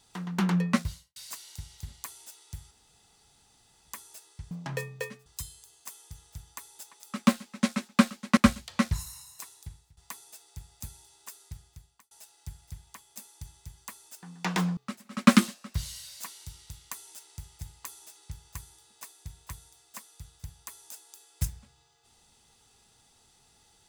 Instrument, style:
drum kit, latin